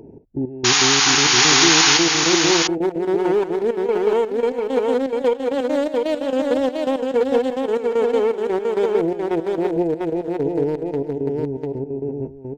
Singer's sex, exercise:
male, scales